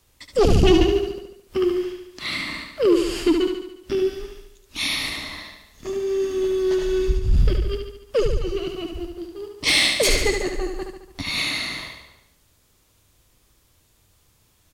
flirtatious laugh
female, flirt, flirtatious, flirting, Laugh, sexy